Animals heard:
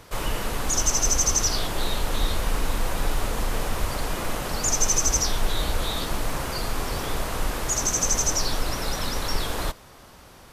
Dusky Flycatcher, MacGillivray's Warbler, Mountain Chickadee, Red-breasted Nuthatch